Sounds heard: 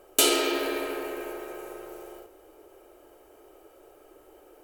crash cymbal, cymbal, percussion, musical instrument, music